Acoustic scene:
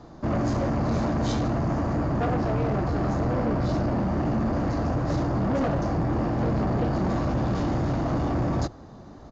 bus